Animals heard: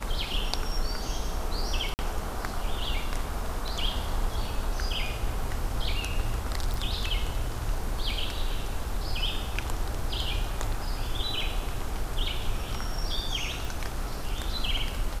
Black-throated Green Warbler, Red-eyed Vireo